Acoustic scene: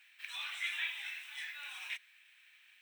crowded indoor